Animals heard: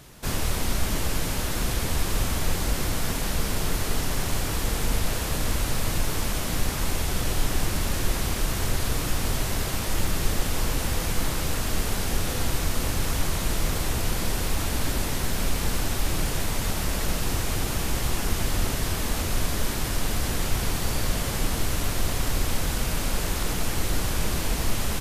Black-throated Green Warbler